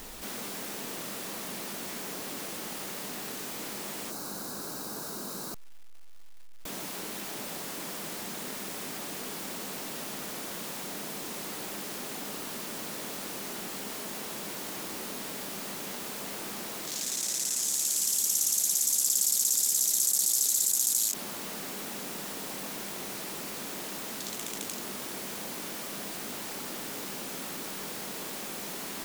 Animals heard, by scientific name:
Chorthippus biguttulus